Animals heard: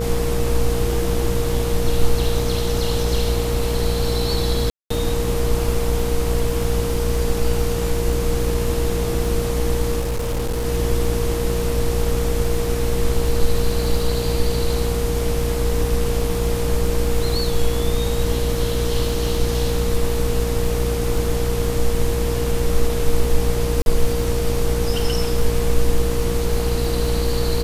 Eastern Wood pewee, Ovenbird, Pine Warbler, Unknown Mammal